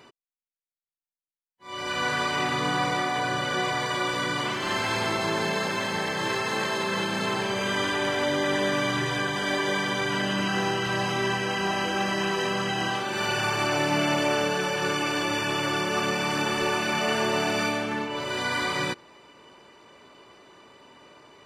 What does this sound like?
An emotional, dramatic burst of movie theme sound.
climax, music, movie, instrumental, orchestral, grand, chord-progression, emotive, ending, ambient, loop, strings, atmosphere, emotional, background, cinematic